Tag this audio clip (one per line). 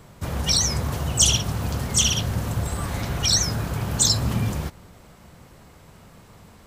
Ladner
drizzle
birdsong
robin
early
morning